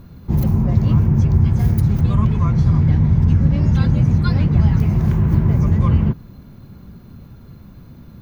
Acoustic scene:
car